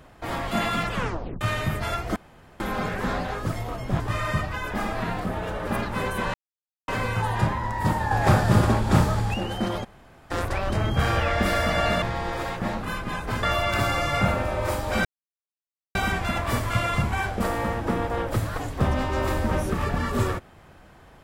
Recorded at the Denver St. Patrick's Day Parade with Sonic Studios DSM-6 microphones into a Sony PCM-M10.
parade, marching